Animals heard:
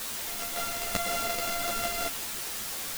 Red-billed Leiothrix, Warbling White-eye